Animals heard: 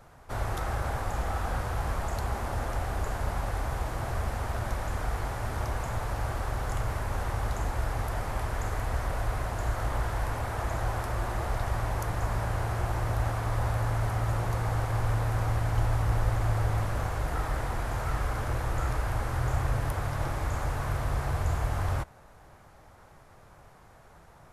American Crow, Northern Cardinal